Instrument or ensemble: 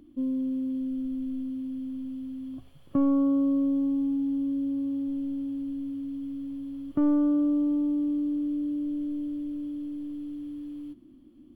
electric guitar